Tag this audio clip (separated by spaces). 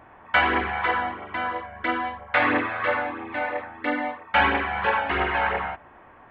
background detuned game instrument loop menu old piano